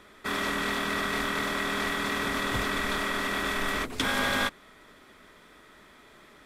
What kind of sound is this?
canon printer warming up
sci, lab, alien